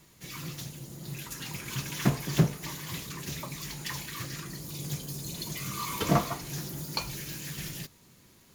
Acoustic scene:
kitchen